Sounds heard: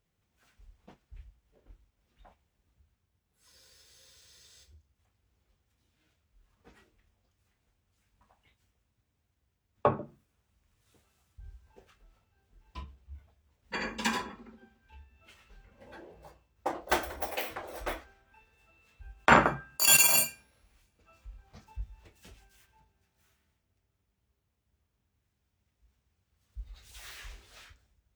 cutlery dishes, footsteps, phone ringing, running water